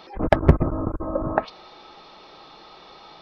Mic Blocked15
You guys are probably wondering why I haven't been posting many sounds for the last month well number one so I can upload a lot of sounds at once and two I have been pretty busy with track and play practice. So now here is a bunch of sounds that were created by me either covering up or bumping my mic which I hope you will enjoy.
Field-Recording, Foley